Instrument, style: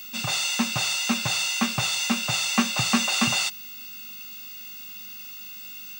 drum kit, rock